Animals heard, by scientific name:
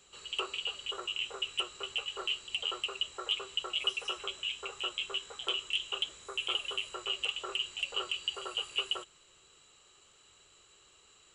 Boana faber, Elachistocleis bicolor, Sphaenorhynchus surdus